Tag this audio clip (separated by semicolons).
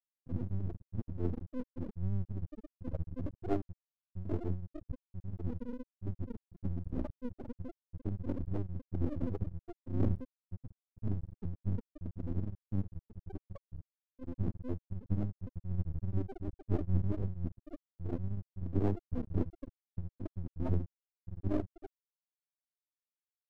head; doppler; voices; psychedelic